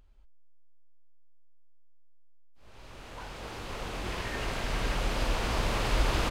A bird sings in the trees in the morning. A Himalayan stream gushes in the background. Recorded live at Kabira courtyard, at Osho Nisarga, near Dharamshala in Himachal Pradesh,
India, at 9:00am, on 01 Oct 2006. Meditative sounds, that deepen as the
soundscape fades into a deep silence. You are encouraged to copy and
share this with friends.